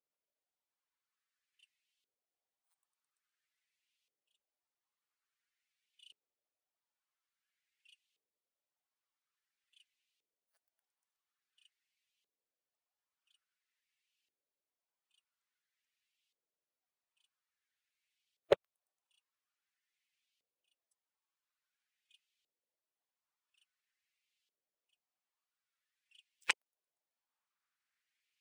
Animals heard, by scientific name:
Odontura maroccana